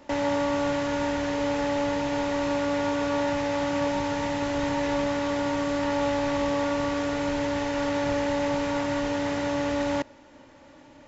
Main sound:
fan